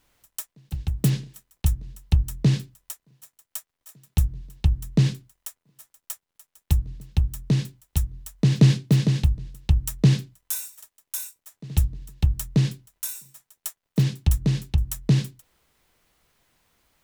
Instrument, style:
drum kit, funk